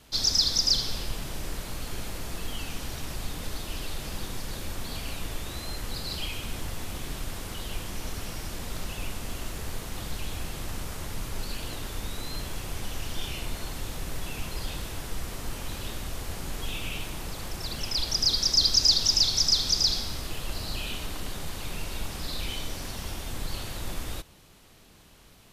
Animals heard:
Eastern Wood pewee, Ovenbird, Red-eyed Vireo